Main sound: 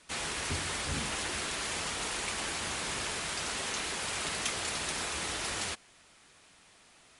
thunder